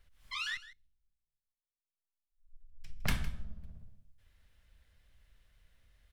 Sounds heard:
slam, door, domestic sounds and home sounds